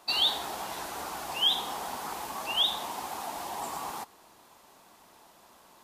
Long (ish) recording of forest ambience and a couple of footsteps. Clumber Park, Nottinghamshire 30th May 2015. Recorded with a 5th-gen iPod touch. Edited with Audacity.